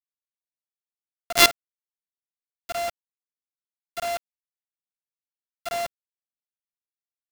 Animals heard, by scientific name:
Ephippiger diurnus